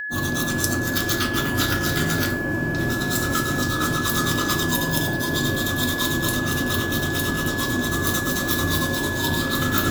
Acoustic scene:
restroom